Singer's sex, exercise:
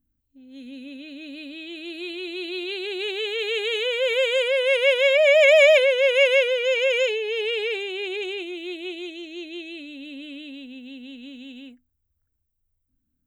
female, scales